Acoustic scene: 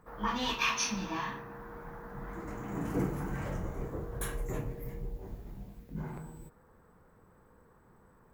elevator